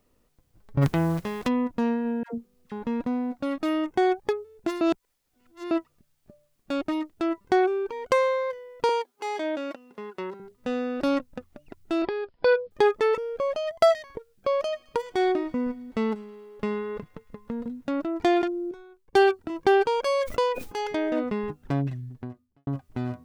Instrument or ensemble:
acoustic guitar